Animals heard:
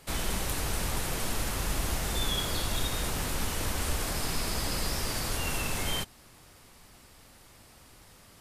Hermit Thrush, Orange-crowned Warbler